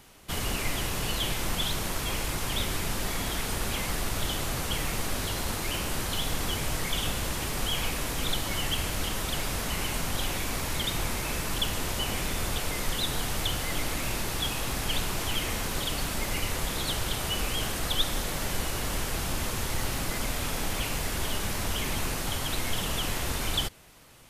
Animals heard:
Black-headed Grosbeak